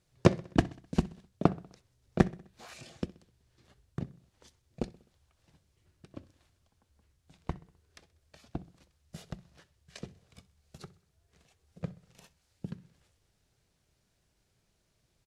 Men's dress shoes walking on hardwood floor.